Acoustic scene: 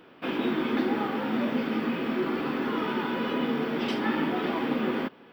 park